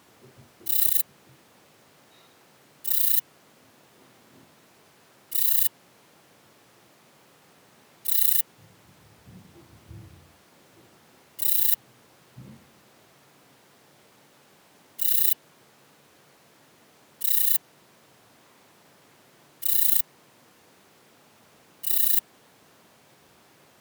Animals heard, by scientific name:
Rhacocleis annulata